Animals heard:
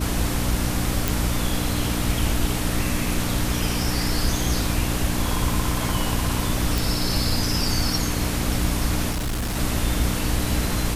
Hermit Warbler, Orange-crowned Warbler